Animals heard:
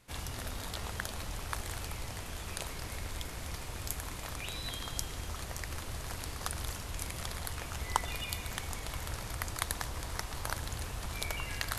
Wood Thrush